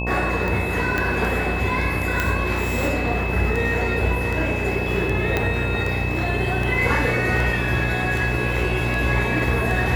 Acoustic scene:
crowded indoor